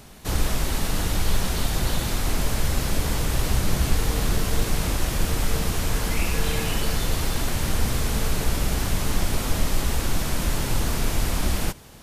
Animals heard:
Ovenbird, Swainson's Thrush